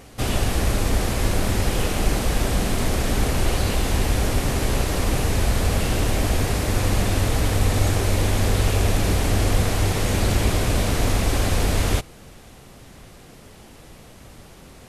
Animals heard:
Red-eyed Vireo